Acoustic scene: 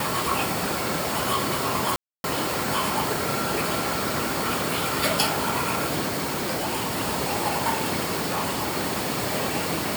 restroom